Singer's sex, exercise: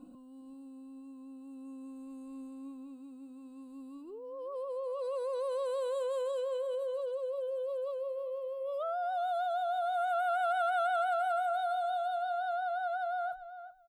female, long tones